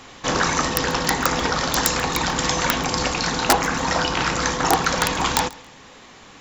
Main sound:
pump